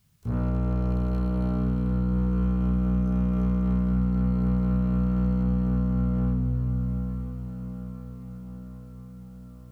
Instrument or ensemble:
contrabass